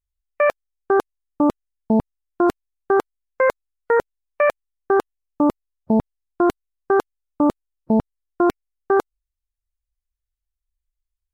SB Pitches v1
Sound sketch using Markov process to generate a minimal sound scape using 10 sine wave tones at frequencies from the c-minor scale. Slowly and glitchy sounding.
algorithmic, arpeggio, sine, slow, random, csound, click, markov